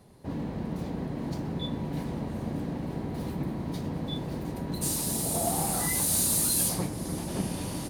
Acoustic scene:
bus